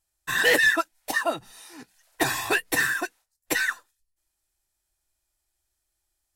Me coughing.
Thank you!
cough, coughing, male-cough